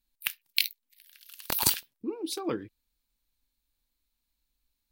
I Just Broke Some Old Brown Celery And It Left A Nice Refreshing Sent On My Hands. Anyways It Makes A Bone Crunch Sound I Guess
celery, crunch, crack, break, bone